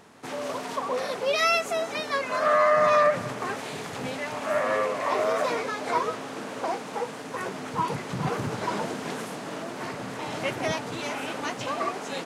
Ambiance near a Sealion colony + people talking in Spanish. Recorded from a small boat at Sea of Cortez, Baja California, Mexico. Shure WL183 mics, Fel preamp, Olympus LS10 recorder